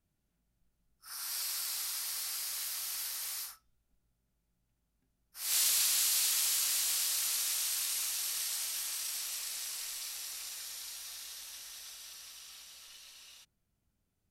steam pipe 2
needed some steam pipe sounds so I made some up h4n